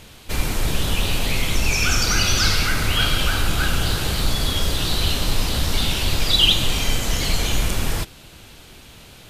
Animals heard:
American Crow, Black-and-white Warbler, Chestnut-sided Warbler, Eastern Wood pewee, Ovenbird, Red-eyed Vireo, Rose-breasted Grosbeak